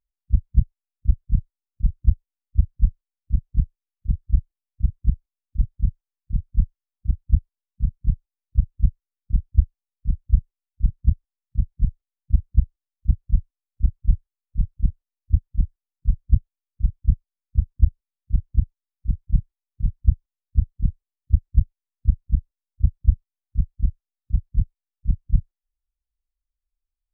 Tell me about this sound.
A synthesised heartbeat created using MATLAB.